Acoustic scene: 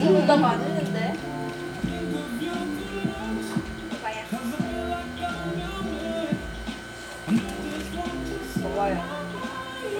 crowded indoor